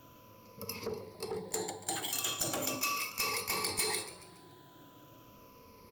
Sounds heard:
cutlery dishes